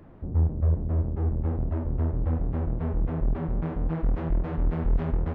39 seconds bass loop. Great for film sound